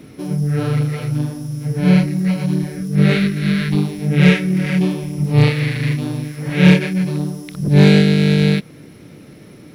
Mouth-organ1
Moth-organ is a forgotten instrument. Sad, because it's amasingly useful, and a professional (which I am not)can create many interesting variations. I play only three tones, but listen, it's a cool little thing.I used the best available: Hohner 'Rheingold'.
modulation, mouth-organ, music